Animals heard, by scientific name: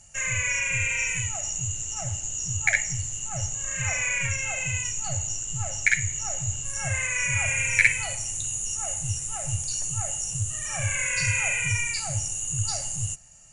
Dendropsophus nanus, Physalaemus albonotatus, Physalaemus cuvieri, Pithecopus azureus